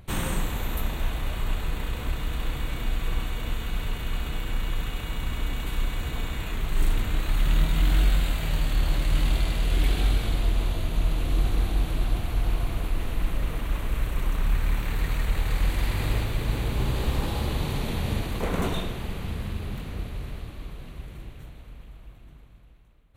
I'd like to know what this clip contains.
A binaural recording of the busy Charles Street, which has a large number of bus stops. This makes this particular spot very noisy. To get the best effect please listen to this with headphones.
bus, field-recording, soundmap